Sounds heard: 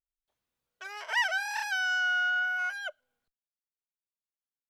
chicken and rooster, fowl, livestock and farm animals and working animals, animal